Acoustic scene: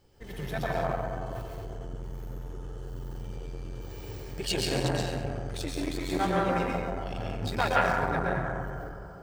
car